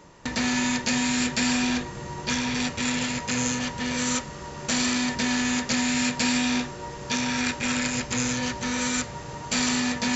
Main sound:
slide rail